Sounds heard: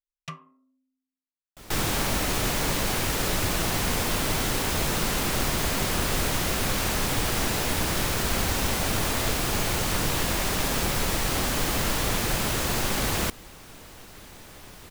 snare drum, drum, percussion, musical instrument, music